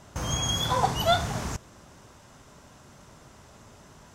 A White-eared Titi Monkey calling, with cicadas in the background. Recorded with a Zoom H2.